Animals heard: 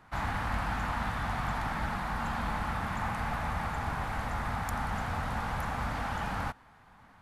Northern Cardinal